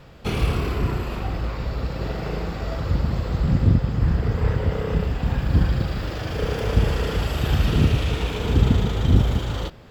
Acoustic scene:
street